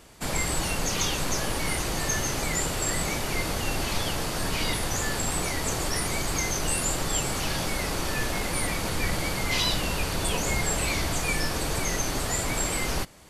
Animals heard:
Bronze-winged Parrot, Yellow-backed Oriole